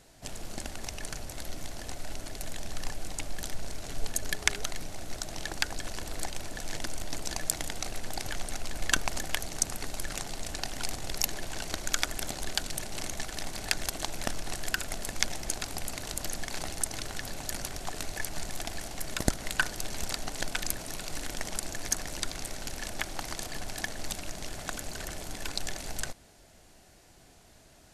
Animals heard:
Hawaiian Petrel